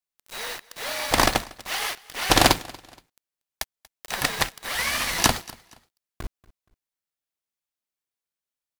03-2 Drill with screw
Drill with screw
Czech, Panska